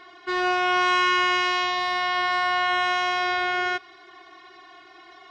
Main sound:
siren